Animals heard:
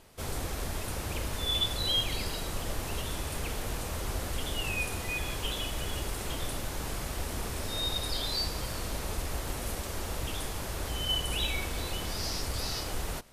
Chestnut-backed Chickadee, Hermit Thrush, Western Tanager